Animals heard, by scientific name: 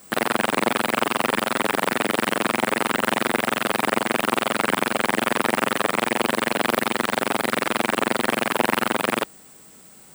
Bicolorana bicolor